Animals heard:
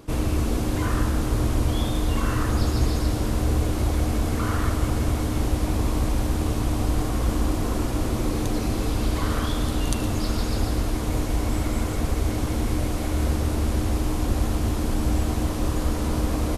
Eastern Towhee, Red-bellied Woodpecker